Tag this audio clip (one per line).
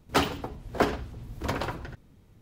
sitting
squeak
chair
squeaky
scrape
sit